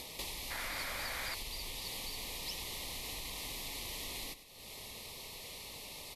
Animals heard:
Hawaii Amakihi